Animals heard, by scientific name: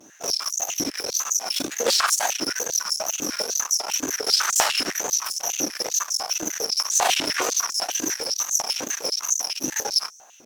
Gryllodes sigillatus